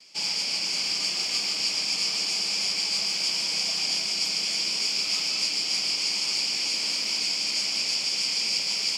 120803 Brela AT Hill 1 F 4824
A hillside above the Croatian coastal town of Brela, in the afternoon, featuring crickets, some quiet background traffic, and nothing much more.
These recordings were done during my recent vacation in Brela, Croatia, with a Zoom H2 set at 90° diffusion.
They are also available as surround recordings (4ch) with the rear channels set to 120° diffusion. Just send me a message if you want them, they're just as free as the stereo ones.
atmo, crickets, Croatia, field-recording, Hrvatska, mediterranian, nature